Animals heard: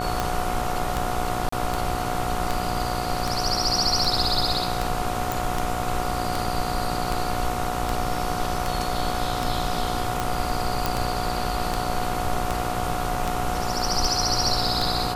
Black-throated Green Warbler, Dark-eyed Junco, Ovenbird, Pine Warbler